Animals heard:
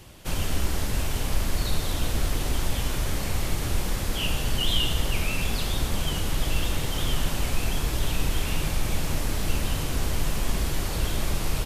Red-eyed Vireo, Scarlet Tanager